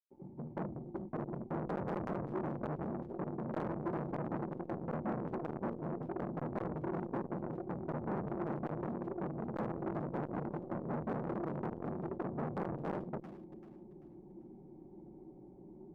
16 different drum sounds together as one. Recorded in FL Studio 9 with SampleTank XL and the World Groove's expansion. Each sound consists of sliced sounds, and a MIDI file to play the slices. You can also play the entire MIDI file to trigger the slices. The sound can then be synced to the host tempo. Sounds complex, but it works.